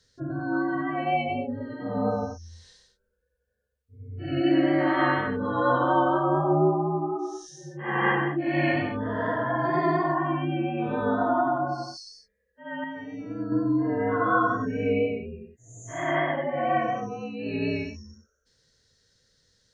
A heavily processed and looped sample from the spectrum synth room in Metasynth. There is resonance on the lows and it is slowed down, but you can still tell it is made from a female voice. The original input was myself singing part of the song Strangest Thing originally sung by Clare MAguire.
voice, voice-sample, metasynth, spectrum-synthesizer, hiss, processed-voice, female-voice, robotesque